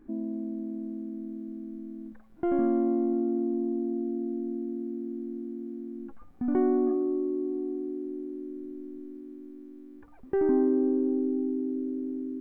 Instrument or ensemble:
electric guitar